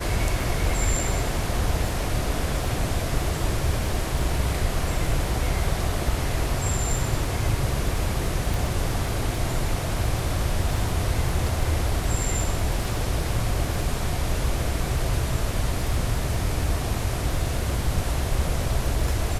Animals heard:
unidentified bird